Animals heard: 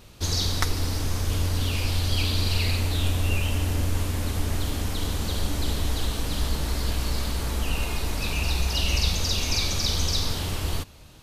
American Robin, Ovenbird, Pine Warbler, Scarlet Tanager